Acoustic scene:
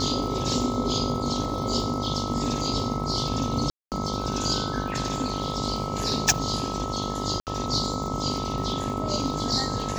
park